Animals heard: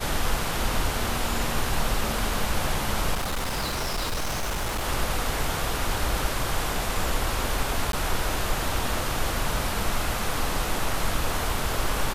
Black-throated Blue Warbler